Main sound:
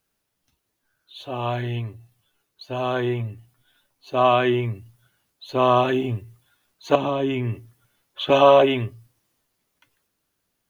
sigh